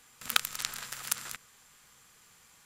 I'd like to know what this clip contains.
Noise on vinyl record
click, noise, record, glitch, vinyl